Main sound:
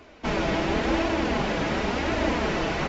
fan